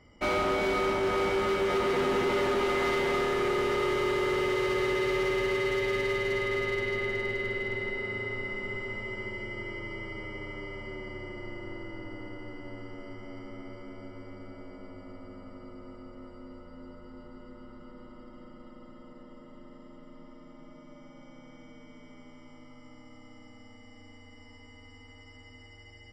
stone on stone impact7 spear
a stone sample (see the stone_on_stone sample pack) processed in SPEAR by prolonging, shifting and duplicating the partials